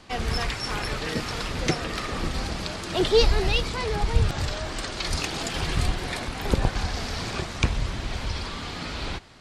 newjersey OC boardwalk mono
Monophonic recording of boardwalk recorded with DS-40 and edited in Wavosaur.
vacation, monophonic